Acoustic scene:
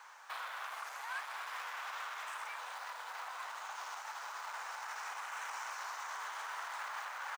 street